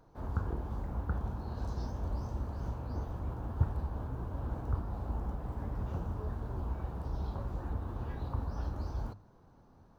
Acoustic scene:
park